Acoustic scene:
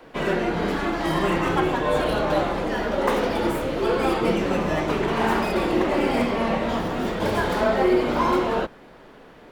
cafe